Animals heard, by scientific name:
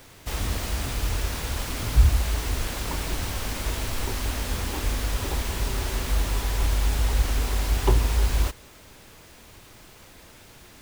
Chorthippus biguttulus